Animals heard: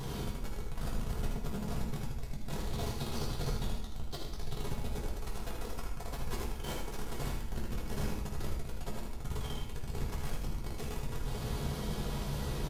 Ovenbird